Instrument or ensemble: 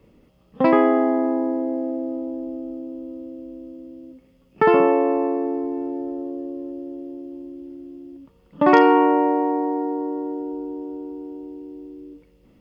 electric guitar